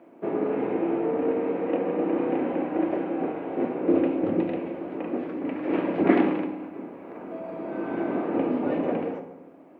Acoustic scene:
bus